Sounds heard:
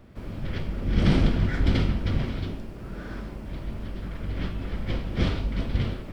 wind